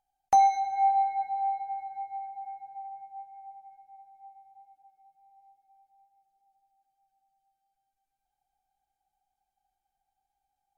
Synthetic Bell Sound. Note name and frequency in Hz are approx.
electronic, sound-design, ring, synth, ding, digital, bell, processed